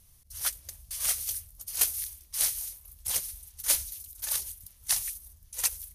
Close recording of walking through thin covering of melted / melting snow. Sort of loopable. Voice Recorder Pro with Samsung Galaxy S8 internal mics > Adobe Audition.